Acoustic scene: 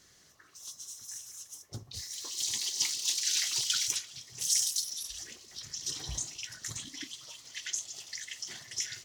kitchen